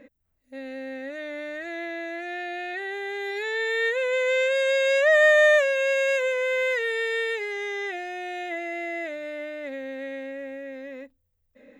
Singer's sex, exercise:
female, scales